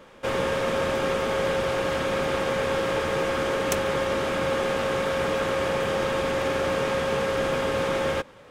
Computer Turn on:off
A computer with a loud fan turning on, running for a bit, then turning off.